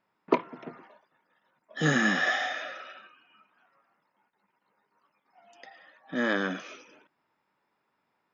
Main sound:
sigh